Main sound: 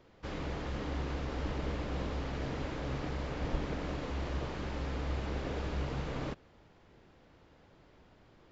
fan